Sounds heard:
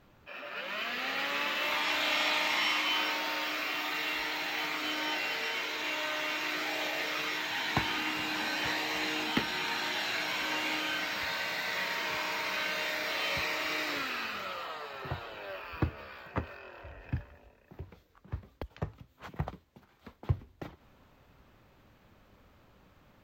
footsteps, vacuum cleaner